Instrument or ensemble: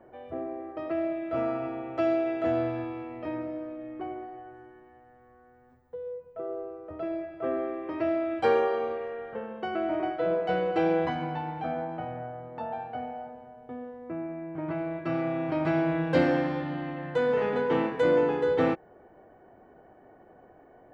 solo piano